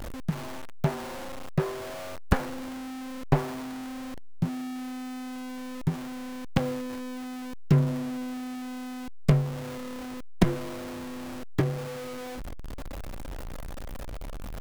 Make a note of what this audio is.
I recorded me banging some kind of drum (finding correct name would be nice):